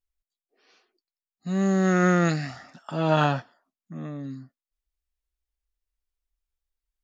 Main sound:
sigh